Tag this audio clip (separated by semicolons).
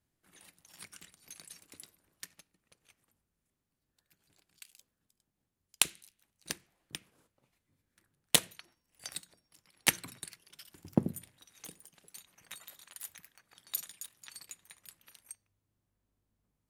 pieces; glass; shards